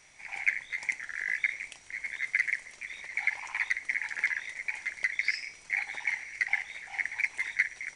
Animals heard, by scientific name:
Boana raniceps, Dendropsophus minutus